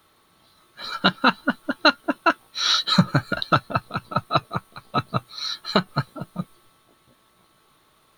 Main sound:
laughter